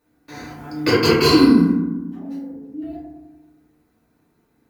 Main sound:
throat clearing